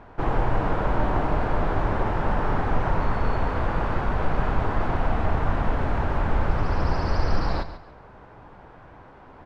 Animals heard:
Black-throated Green Warbler, Dark-eyed Junco, Pine Warbler